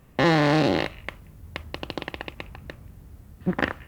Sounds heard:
fart